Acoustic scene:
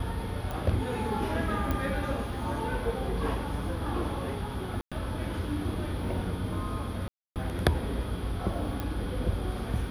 cafe